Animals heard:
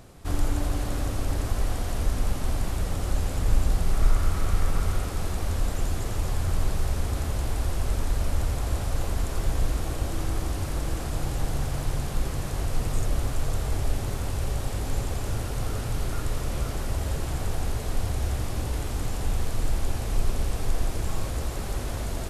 American Crow, unidentified bird